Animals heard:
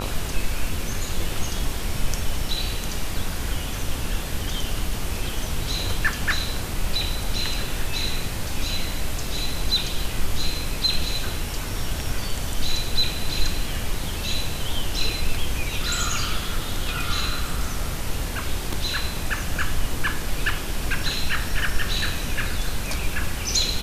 American Crow, American Robin, Black-capped Chickadee, Black-throated Green Warbler